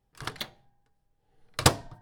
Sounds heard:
microwave oven, domestic sounds and home sounds